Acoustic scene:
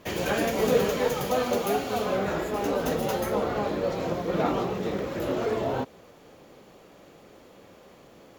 cafe